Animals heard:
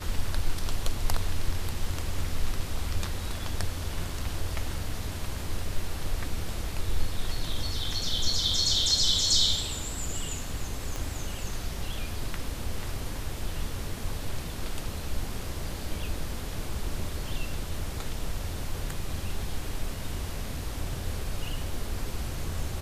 Black-and-white Warbler, Ovenbird, Red-eyed Vireo